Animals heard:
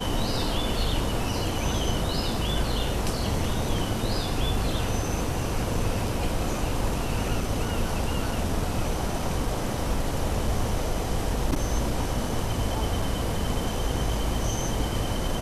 Rufous-breasted Wren